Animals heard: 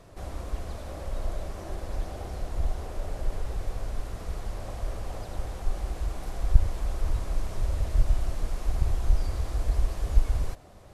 American Goldfinch, Red-winged Blackbird